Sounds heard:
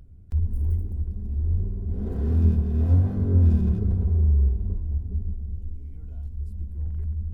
engine, car, motor vehicle (road), vehicle